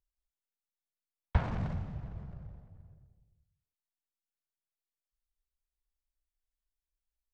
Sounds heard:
explosion